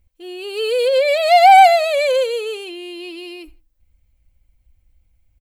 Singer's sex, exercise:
female, scales